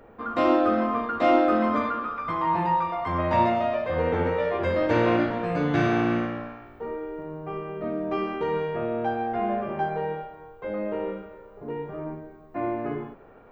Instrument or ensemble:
solo piano